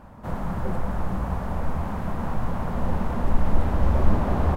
23.09.2015 under motorway
23.09.2014: around 11 a.m. Sound of passing by cars. Recorded under the flyover on A2 motorway in Torzym (Poland).